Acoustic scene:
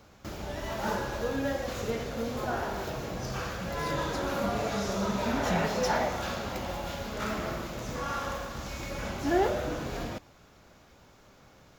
crowded indoor